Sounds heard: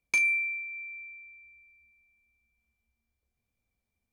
glockenspiel, mallet percussion, percussion, musical instrument, music